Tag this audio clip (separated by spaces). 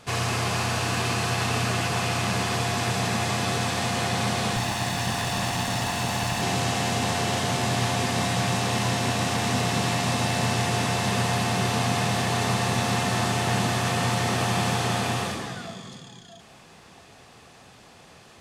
Electric Machine